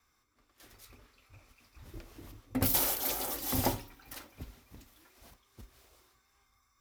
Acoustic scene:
kitchen